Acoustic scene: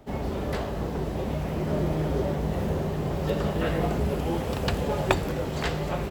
street